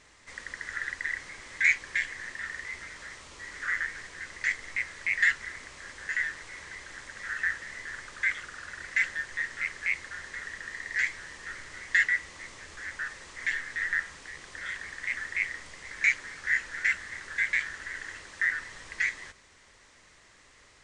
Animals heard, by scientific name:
Boana bischoffi